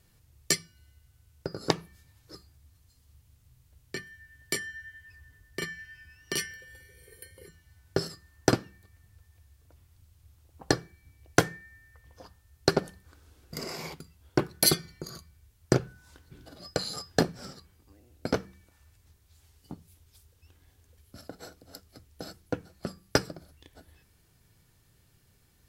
Indoor Wine Glass Clink Various
Various wine glass clinking and noises.
clink, effect, foley, glass, indoor, kitchen, sfx, sound, sounddesign, utensils, wine